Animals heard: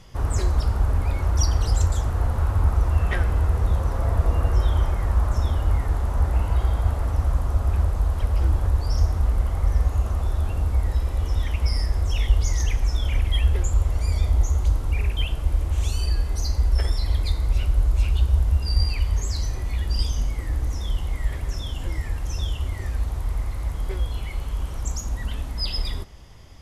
Gray Catbird, Northern Cardinal